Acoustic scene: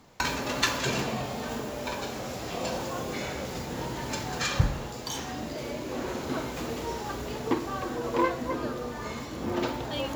crowded indoor